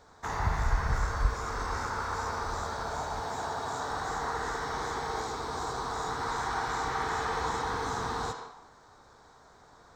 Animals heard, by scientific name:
Megatibicen pronotalis